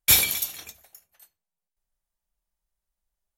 Breaking Glass Mix
All of the other breaking glass recordings mixed together to create a larger crash sound. Original sounds were recorded using Voice Recorder Pro on a Samsung Galaxy S8 smartphone and edited in Adobe Audition, this mix was created with Audacity.